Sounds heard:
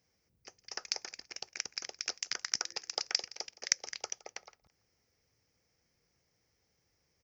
clapping, hands